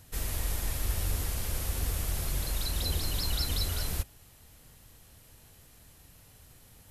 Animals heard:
Hawaii Amakihi